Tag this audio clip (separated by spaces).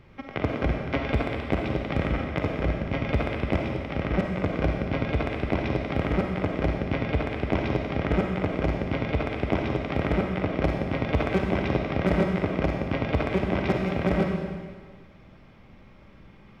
atari circuitbent lofi loop